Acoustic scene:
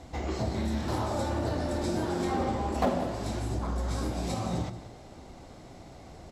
cafe